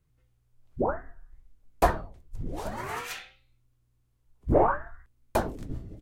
A stereo recording of a 4' x 4' piece of sheet metal being shook around.
Stereo Matched Oktava MC-012 Cardioid Capsule XY Array.